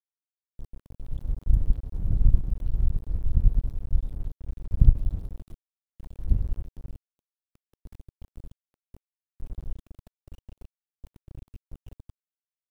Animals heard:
Red-billed Leiothrix